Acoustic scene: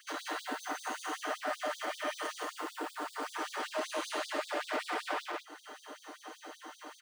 street